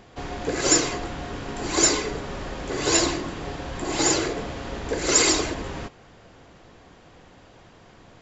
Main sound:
slide rail